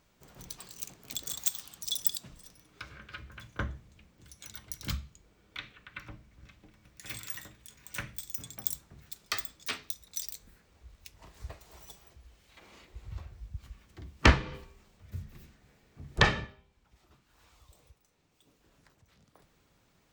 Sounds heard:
keychain, wardrobe drawer open close